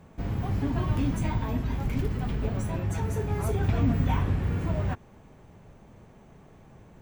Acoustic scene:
bus